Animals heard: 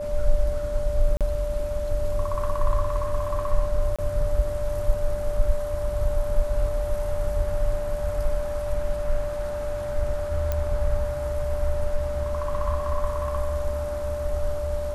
unidentified bird